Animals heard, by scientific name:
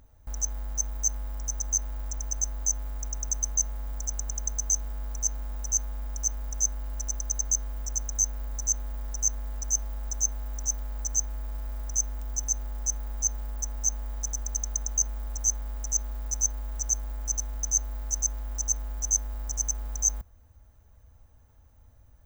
Zvenella geniculata